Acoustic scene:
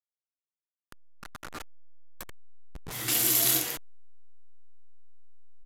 restroom